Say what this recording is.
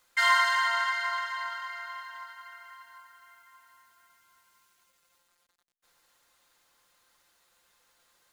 LEARNING - TWO BACKS MIX - HIGH STRING
This is a part of the song who i consider is the most important in this mix version. There have 5 parts of the strings and pad, and the conformation if you listen attentionally.
learning, strings, mix, two, pads, backs, pad